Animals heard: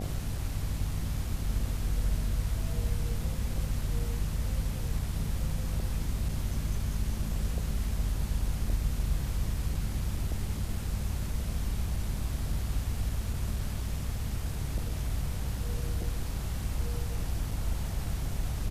Blackburnian Warbler, Mourning Dove